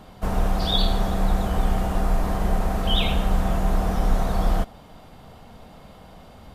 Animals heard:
Blue-headed Vireo, Brown Creeper, Purple Finch